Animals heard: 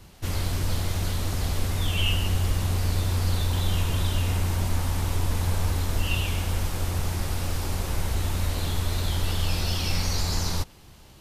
Chestnut-sided Warbler, Ovenbird, Veery